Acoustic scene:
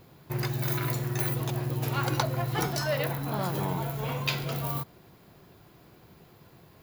restaurant